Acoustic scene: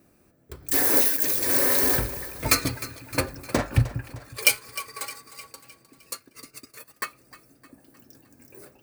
kitchen